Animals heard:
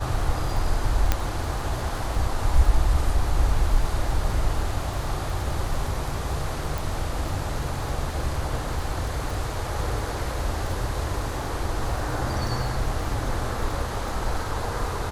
Brown-headed Cowbird, Red-winged Blackbird